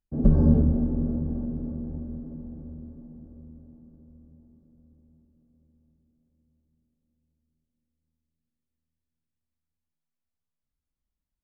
scary background 4
creepy, drama, Gothic, horror, scary, sinister, terrifying, weird